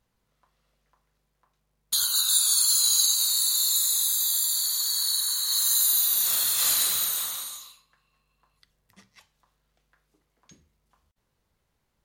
Laughing gas/nitrous oxide/nos balloon inflation audio sample #03
Inflation of nos balloon recorded on wide diaphragm condenser, with acoustic dampening around the mic but not in studio conditions - should be pretty cool for a non synthy noise sweep, or for a snare layer